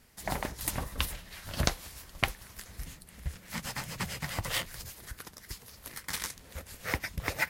Quill and Parchment
Writing with a quill pen on some parchment... as you do. Recorded with a Zoom H1 as ever.
Parchment, Quill, Writing